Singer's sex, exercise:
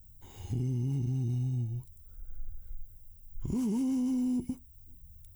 male, long tones